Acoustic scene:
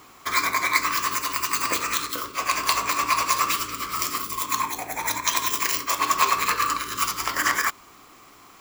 restroom